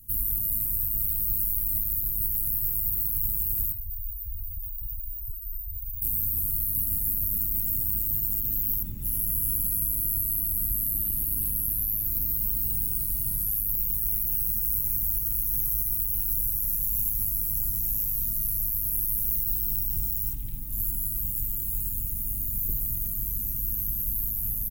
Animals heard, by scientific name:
Roeseliana roeselii